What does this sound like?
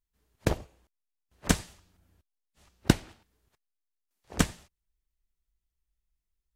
This is a sound of realistic punches created with very naughty wet beaten celery
fight, punch, realistic